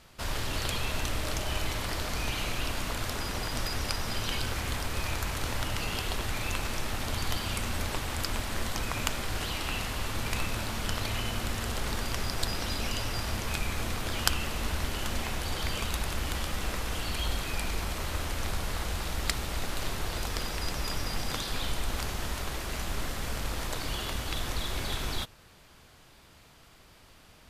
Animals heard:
American Robin, Black-throated Blue Warbler, Ovenbird, Red-eyed Vireo, Yellow-rumped Warbler